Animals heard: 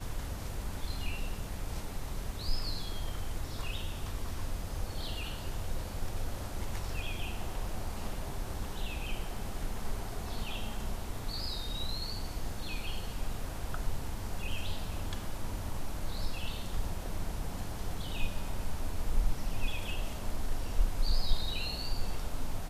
Eastern Wood pewee, Red-eyed Vireo